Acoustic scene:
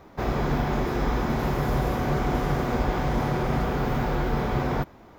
elevator